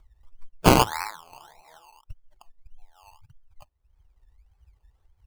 some high quality farting sounds recorded with Tascam DR-07x